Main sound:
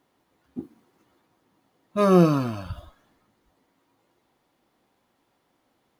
sigh